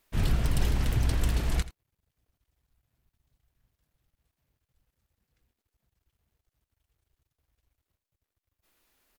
Four Thunder Claps from a line of storms that passed through Owensboro in Western KY Dec 10 2021. Sorry but I did not edit the clipping - which is not really that bad.